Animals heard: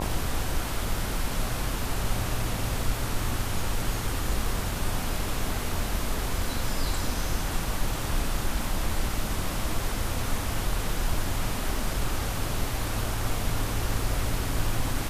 Black-throated Blue Warbler